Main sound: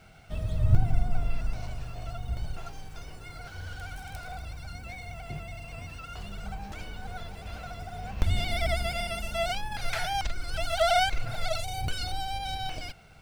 mosquito